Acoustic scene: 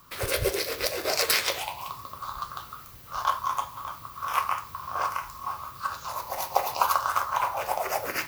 restroom